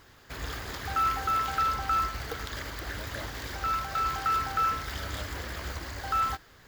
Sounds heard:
phone ringing, running water